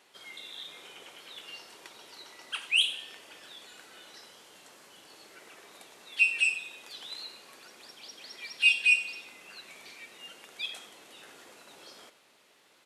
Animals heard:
Apapane, Hawaii Amakihi, Iiwi